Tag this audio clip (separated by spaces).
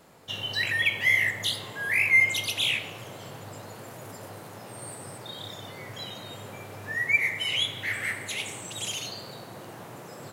Gloucestershire Woodland birds birdsong blackbird morning nature spring